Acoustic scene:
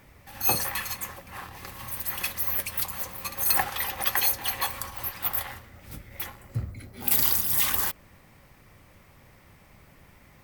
kitchen